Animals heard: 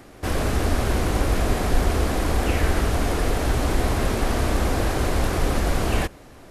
Veery